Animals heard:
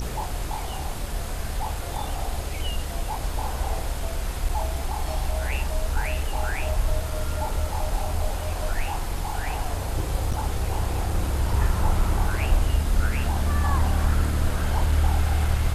Emerald-spotted Wood-Dove, Slate-colored Boubou